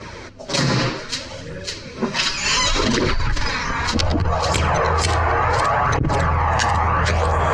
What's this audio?
smoking break winter
This sound is created with two sounds that I recorded at the university. First, the sound of the huge door to out, then the lighter (which helps to feel the cold around) and the sound of someone smoking a cigarette.
First of all, I cut the two fragment,from two different track, that I wanted for my mix. After, I first worked on the door sound. After I reduced noises, because all seemed better after noises reduced ! I made the same thing for the other sound, the lighter and smoker one.
Then I ad the last one at the end of the first one, mix a little bit to make the two sounds seemed natural together.After, I normalized the track.
At the end, I saved and export my track !
flame, lighter, cigarettes, smoke, cold, cigarette